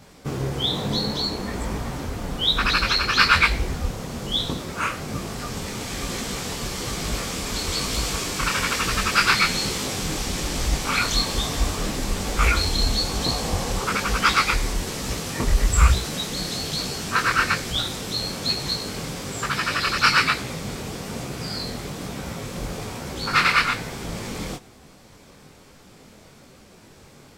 Two magpies calling to each other. Some other birds in background. Also some wind in trees. Recorded with a Zoom H2.
bird, birds, field-recording, forest, leaves, magpie, magpies, morning, norway, trees, wind